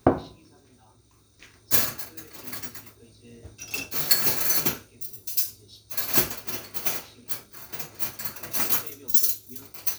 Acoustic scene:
kitchen